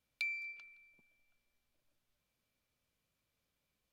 MUSIC BOX D 3
15th In chromatic order.
chimes, music-box